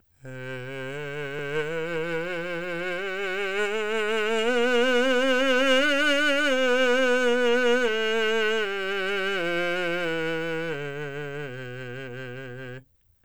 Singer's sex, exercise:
male, scales